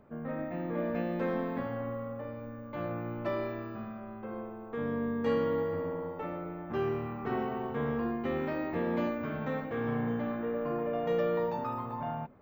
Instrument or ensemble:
solo piano